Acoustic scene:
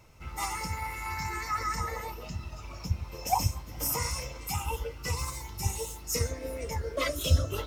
car